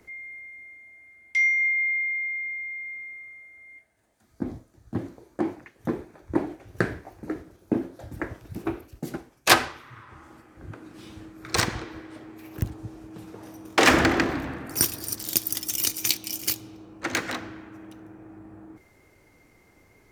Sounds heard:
door open close, footsteps, keychain, phone ringing